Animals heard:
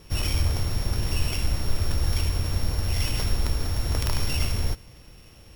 Red-eyed Vireo